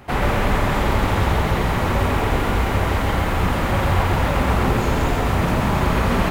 Ambience recorded in Berlin-Neukölln in summer. Evening sound with trains and coaches, some birds